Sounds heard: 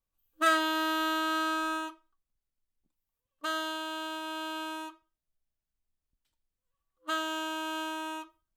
vehicle horn and car horn and honking, car, motor vehicle (road), vehicle, alarm